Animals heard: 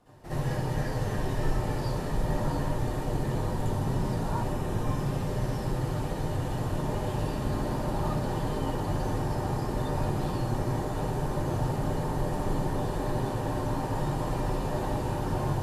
Mallard